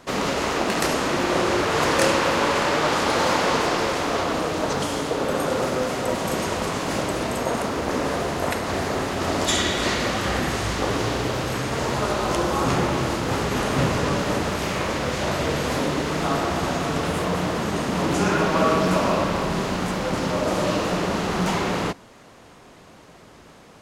train station hall - Bahnhofshalle
train station hall incoming passengers
bahnhofshalle, hall, train